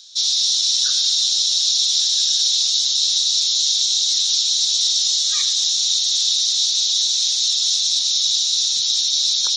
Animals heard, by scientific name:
Psaltoda plaga